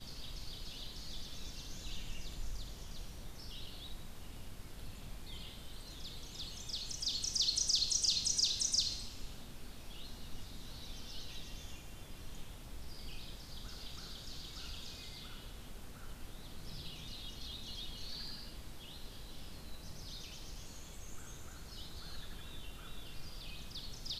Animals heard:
American Crow, Black-and-white Warbler, Black-throated Blue Warbler, Ovenbird, Red-eyed Vireo, Veery, Wood Thrush